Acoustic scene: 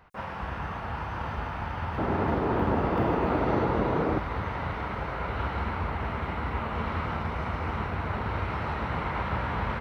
street